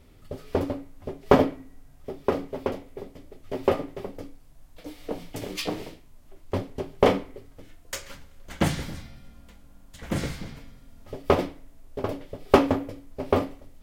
a metal chair on hardwood floor: stomping, draging, squeaking
chair, squeaky, furniture, dragging, stomping, metal, floor